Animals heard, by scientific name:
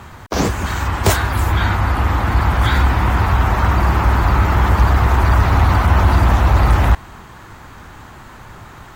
Gryllus pennsylvanicus